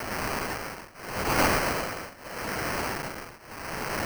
Smoking herbs from glass pipe.
breathe, exhale, herbs, inhale, lighter, smoke, smoking